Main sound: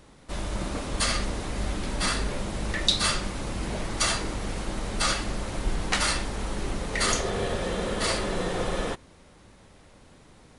drip